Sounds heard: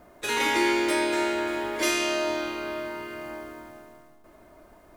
harp, musical instrument, music